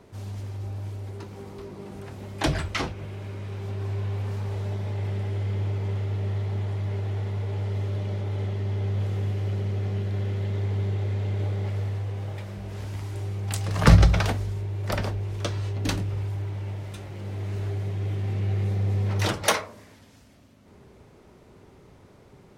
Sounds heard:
door open close, microwave, window open close